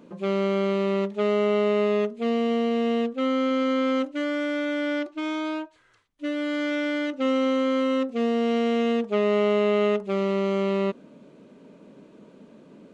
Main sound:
saxophone